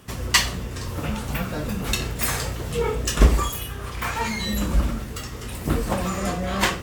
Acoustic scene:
restaurant